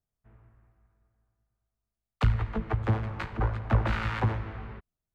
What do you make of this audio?
Effect Drum
cool, effect, drum